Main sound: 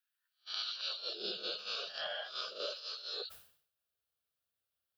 sniff